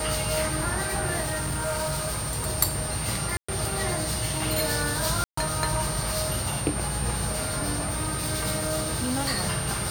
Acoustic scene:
restaurant